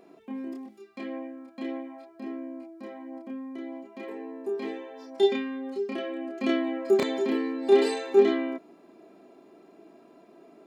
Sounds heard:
plucked string instrument, musical instrument, music